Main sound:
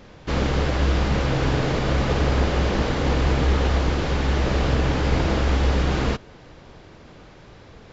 fan